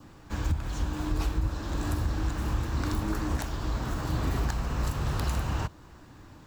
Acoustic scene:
residential area